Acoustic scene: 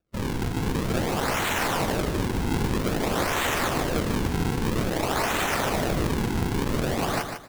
kitchen